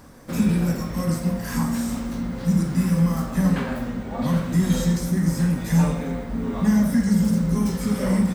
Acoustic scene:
restaurant